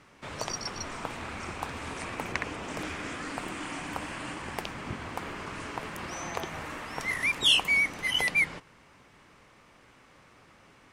recorrido-leo
Based on Janet Cardiff´s audio walks, Leonardo did a field recording of a walk nearby the school and edited an audio file.